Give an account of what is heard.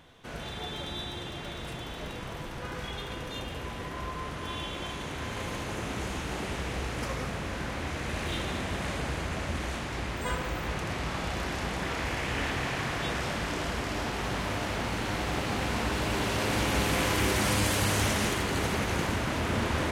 traffic heavy dense close city big street center throaty mopeds horns Casablanca, Morocco MS
mopeds, city, center, close, heavy, throaty, horns, street, big, Casablanca, Morocco, dense, traffic